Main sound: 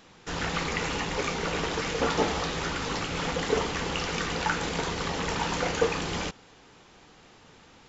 pump